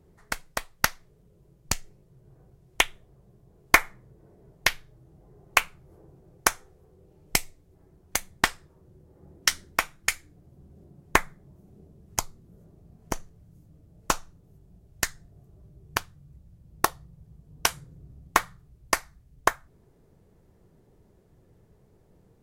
various clapping, various clapping counts.
clap, clapping